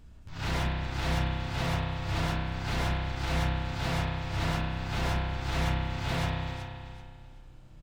A basic beat made using Mixcraft 9.
loop, digital, percussion